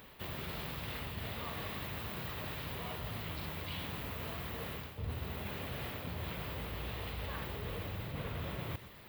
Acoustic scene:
residential area